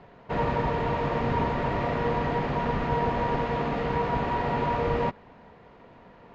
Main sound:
fan